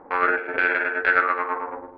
Vargan NT loop 003
harp, jaw, khomus, vargan